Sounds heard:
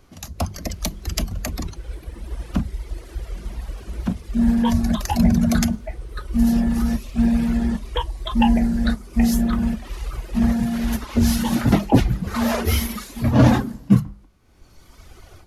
keyboard typing, phone ringing, wardrobe drawer open close